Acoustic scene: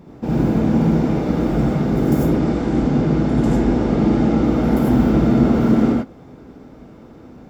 subway